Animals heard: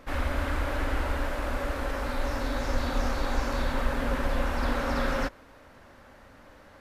Blackburnian Warbler, Ovenbird